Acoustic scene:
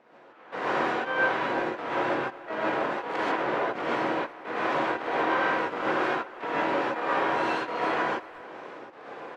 cafe